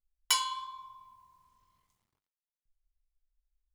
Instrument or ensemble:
agogo bells